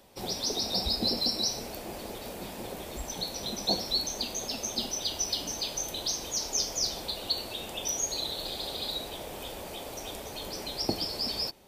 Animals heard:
Brown Woodland-Warbler